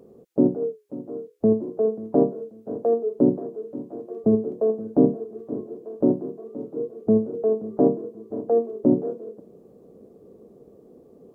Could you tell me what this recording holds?
85 - another synth
It´s an classic Synth made with a Flanging Delay. It was made in Bitwig Studio by using Absynth 5. The Tempo is at 85 bpm, also usable like a Loop - like the most of my Sounds
Chords, Flanger, Synth